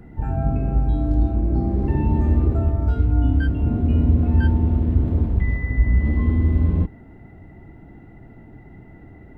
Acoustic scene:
car